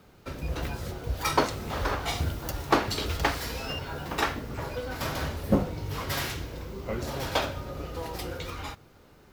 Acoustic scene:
restaurant